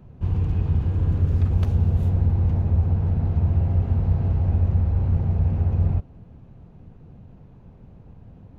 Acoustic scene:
car